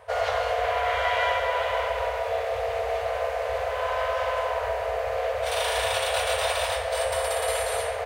the sounds of a commercial greenhouse. the windows and sunshades are connected to electric motors by chains and the motors are connected to heat and light sensors inside the greenhouse.
two separate sets of movements here, separated by a minute or so of greenhouse ambience.
this really makes me think of a string section tuning up, although possibly a string section from hell.